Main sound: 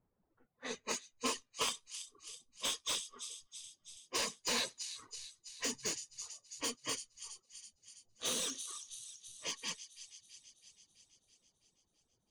sniff